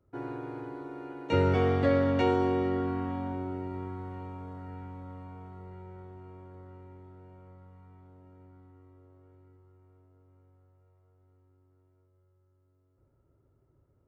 Difficult Choices
classical, music